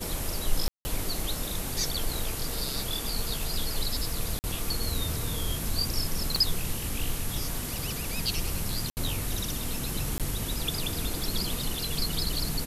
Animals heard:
Eurasian Skylark, Hawaii Amakihi